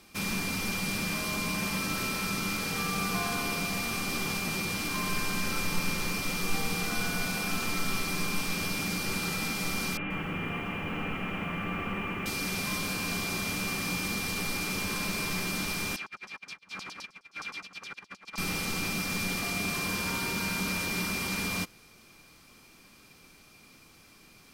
Condenser Pumps with Bell
Noise created by high-speed impellers that move hot water into condenser fountains at a cooling plant.
condenser, cooling, hum, humming, industrial, machine, machinery, mechanical, motor